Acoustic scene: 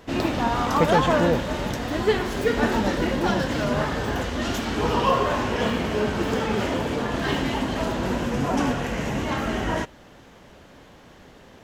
crowded indoor